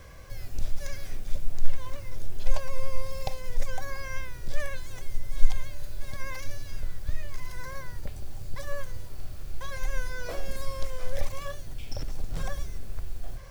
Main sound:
mosquito